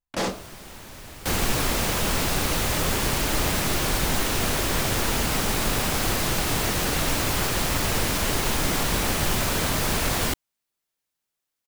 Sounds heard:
explosion